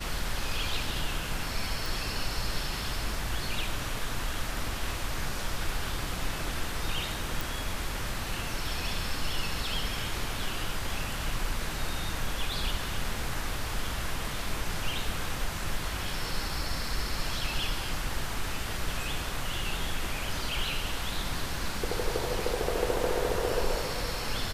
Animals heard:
Black-capped Chickadee, Pileated Woodpecker, Pine Warbler, Red-eyed Vireo, Scarlet Tanager